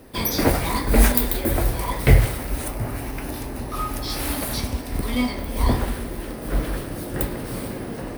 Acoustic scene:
elevator